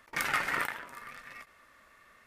spray can 08
mono recording of a spray can tossed and rolled. created for use in a game project. no additional processing was performed.
can, drop, fx, game, roll, spray, toss